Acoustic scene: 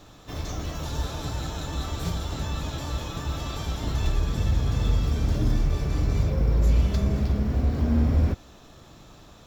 bus